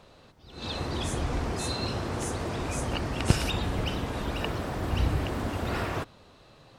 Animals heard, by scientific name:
Yoyetta repetens